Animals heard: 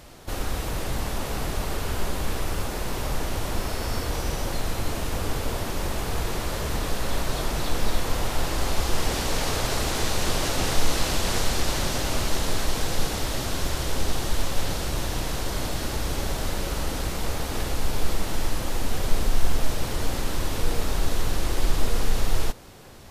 Black-throated Green Warbler, Ovenbird